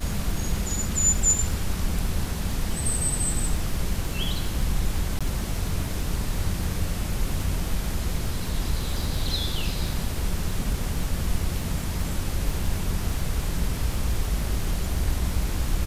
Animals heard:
Blue-headed Vireo, Golden-crowned Kinglet, Ovenbird